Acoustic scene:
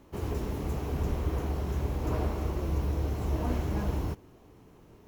subway station